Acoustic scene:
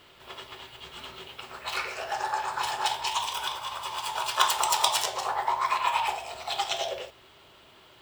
restroom